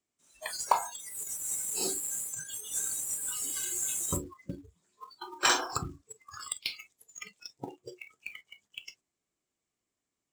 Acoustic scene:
restroom